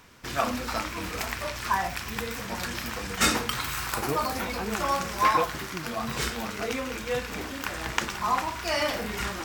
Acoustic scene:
restaurant